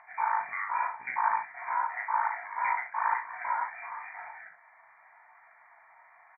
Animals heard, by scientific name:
Boana raniceps, Dendropsophus minutus, Dendropsophus nanus, Phyllomedusa sauvagii, Scinax fuscovarius